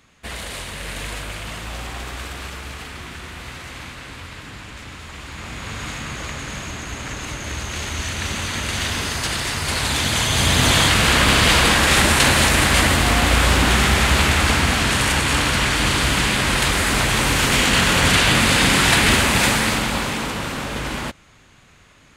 Cars driving slush road
Wet city street. Snow and rain. Dirt, mud and slush. Cars driving on the road.
Recorded: 14-06-2013.
XY-stereo, Tascam DR-40, deadcat